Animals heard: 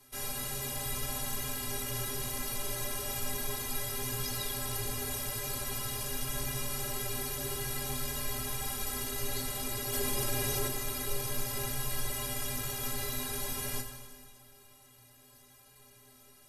Hawaii Amakihi, Warbling White-eye